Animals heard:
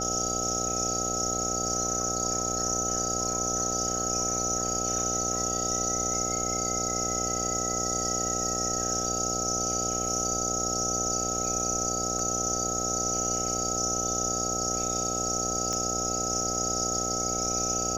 Black-faced Antthrush, Black-tailed Trogon, Buff-breasted Wren, Buff-throated Woodcreeper, Hauxwell's Thrush, Striped Woodcreeper, Thrush-like Wren, Yellow-margined Flycatcher, unidentified bird